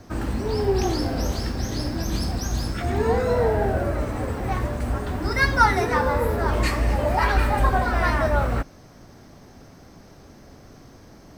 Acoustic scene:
park